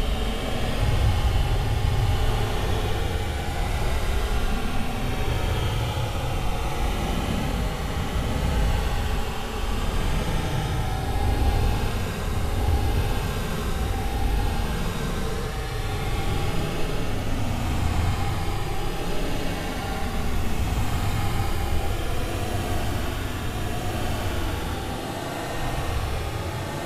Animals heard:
Black-throated Green Warbler, Common Raven, Ovenbird, Red-eyed Vireo